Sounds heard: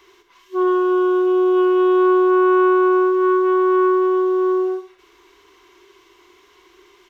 wind instrument and woodwind instrument, musical instrument, music